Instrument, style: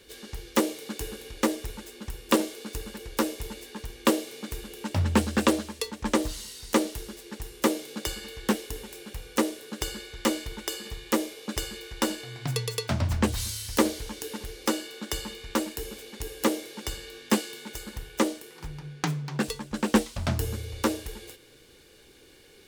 drum kit, rock